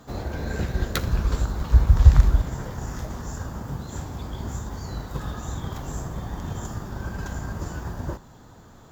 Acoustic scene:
park